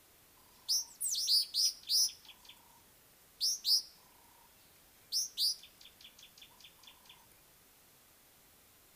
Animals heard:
Baglafecht Weaver, Gray-backed Camaroptera